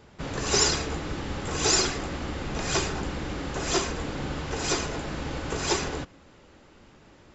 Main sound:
slide rail